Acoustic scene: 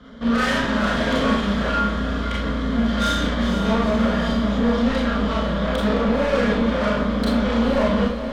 restaurant